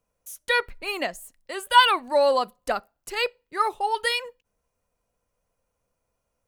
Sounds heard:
female speech and woman speaking, yell, speech, human voice, shout